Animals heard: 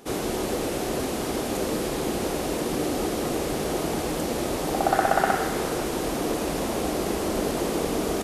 unidentified bird